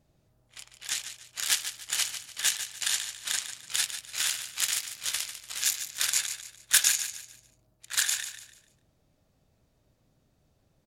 medicine bottle Handing
medicant, bottle, handing